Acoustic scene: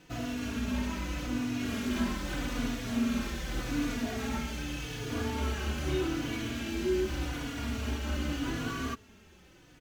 cafe